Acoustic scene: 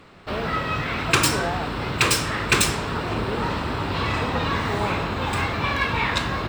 residential area